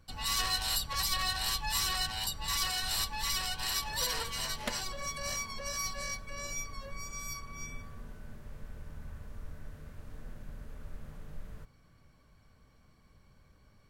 Squeaking ventilator in a window
An old plastic ventilator ist being opened and closed. You hear the blades spinning from the incoming air.
Recorded in Genoa, Italy.
blowing, fieldrecording, squeeking, field, field-recording, wind, weird, air, air-conditioning, fan, blow, ventilator, ventilation, recording, noise, conditioning, squeaking, vent